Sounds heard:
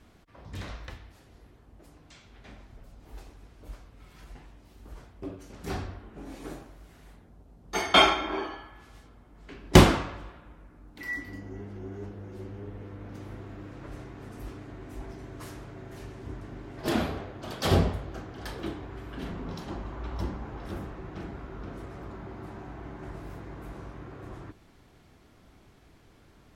cutlery dishes, door open close, footsteps, microwave, window open close